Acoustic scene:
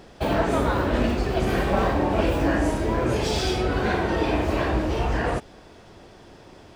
subway station